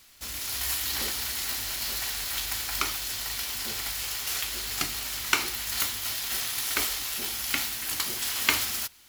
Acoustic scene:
kitchen